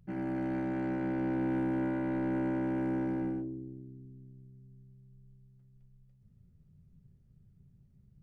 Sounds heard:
bowed string instrument, musical instrument, music